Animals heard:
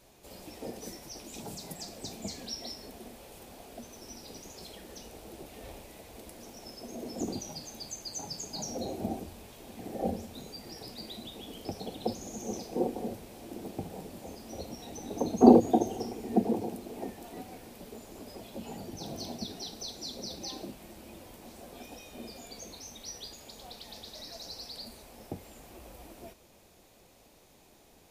African Emerald Cuckoo, Brown Woodland-Warbler